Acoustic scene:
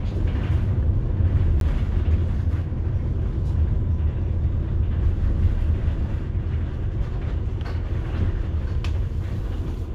bus